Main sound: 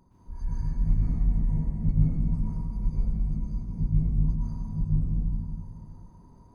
violin